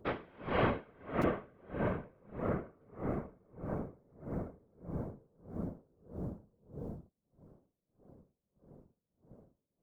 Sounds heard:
gong, percussion, musical instrument, music